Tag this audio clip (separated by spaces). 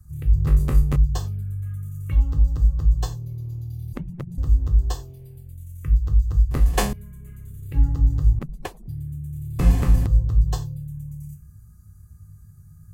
128-bpm electronic grey industrial loop sad morning music rhythmic